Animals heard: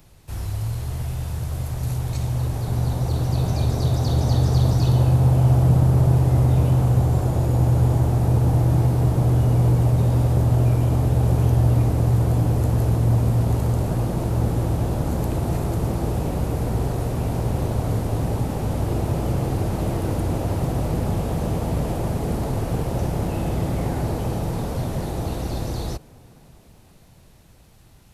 Gray Catbird, Ovenbird, Veery